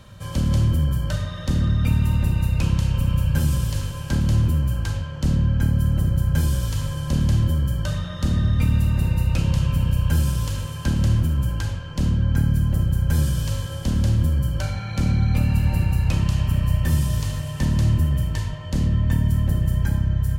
Underground Ambient
An ambient underground adventure sounding eerie song for games, shows etc.
horror, game, tunnel, cartoon, enemy, rpg, drums, mystery, maze, synth, boss, ambient, battle, creepy, bass, spider, music, scary, underground, halloween, song, adventure, adventurous, ghost, monster, eerie, mysterious